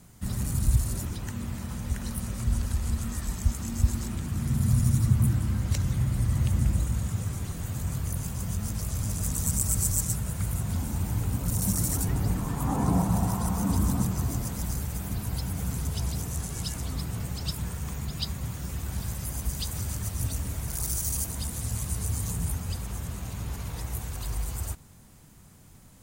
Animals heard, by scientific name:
Pseudochorthippus parallelus